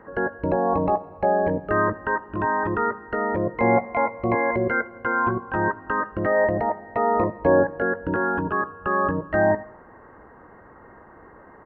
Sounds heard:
organ, keyboard (musical), musical instrument, music